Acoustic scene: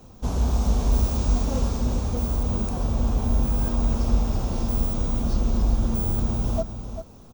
bus